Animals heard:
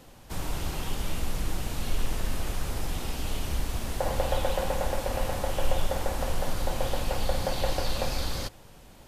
Ovenbird, Red-eyed Vireo, Yellow-bellied Sapsucker